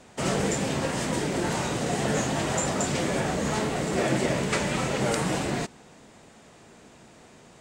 Ambience recorded when waiting at a gate. At this time most seats were filled around me so the chatting is louder than on the other sound effect I uploaded.
You hear airco, people chatting, kids, movement and cash register sounds. Also three announcements are heard about boarding halfway.